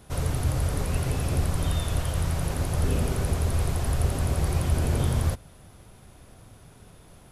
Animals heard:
Blue Jay